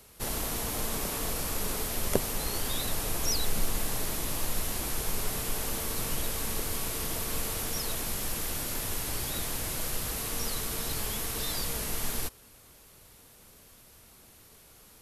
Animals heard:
Hawaii Amakihi, Warbling White-eye